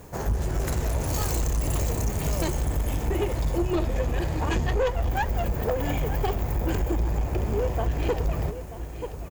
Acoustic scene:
park